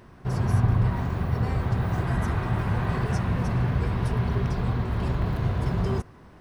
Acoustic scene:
car